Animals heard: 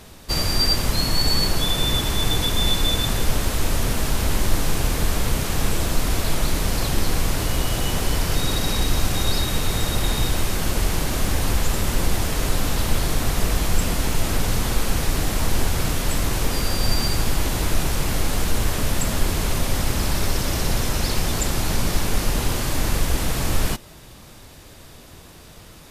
Common Yellowthroat, Northern Parula, Ovenbird, White-throated Sparrow